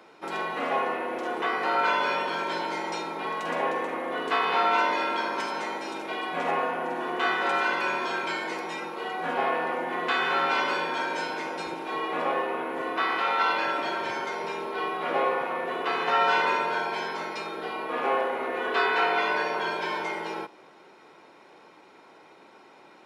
FX - campanada gorda